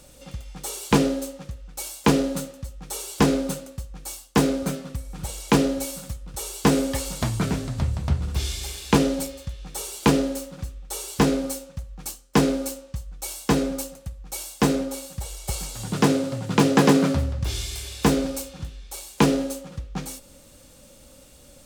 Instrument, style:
drum kit, soul